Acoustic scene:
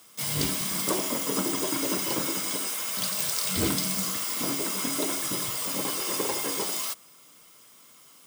restroom